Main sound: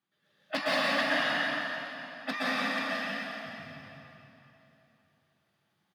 cough